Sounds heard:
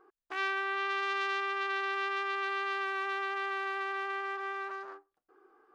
trumpet, brass instrument, musical instrument, music